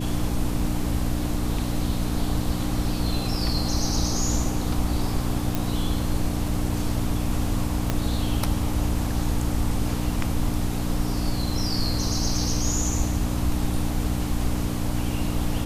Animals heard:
Black-throated Blue Warbler, Eastern Wood pewee, Ovenbird, Red-eyed Vireo, Scarlet Tanager